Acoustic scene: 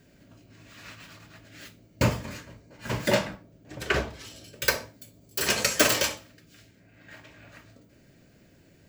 kitchen